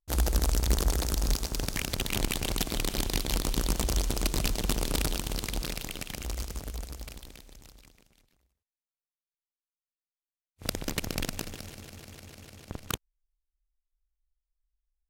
Some kind of popcorn or plastic balls sound, poping atmo.